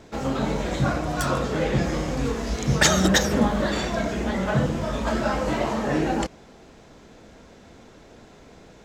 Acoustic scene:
crowded indoor